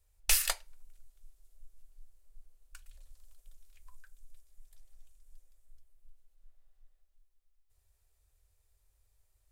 Opening a can of fizzy drink (a can of beer). Shorter than #1 in pack. Recorded on an H5